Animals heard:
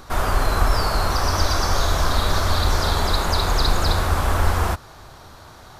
Black-throated Blue Warbler, Ovenbird, Red-eyed Vireo